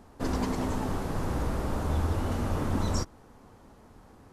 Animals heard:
Rufous-capped Warbler